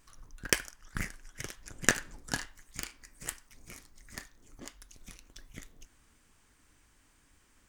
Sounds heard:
chewing and mastication